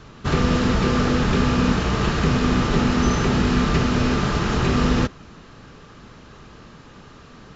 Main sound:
slide rail